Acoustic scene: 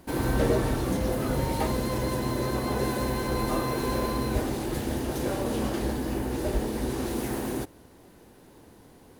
cafe